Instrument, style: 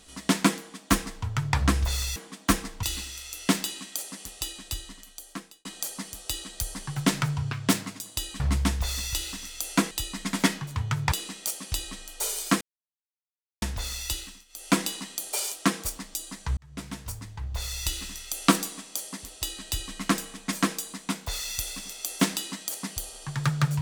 drum kit, afrocuban